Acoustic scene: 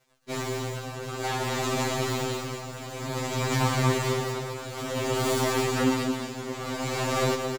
cafe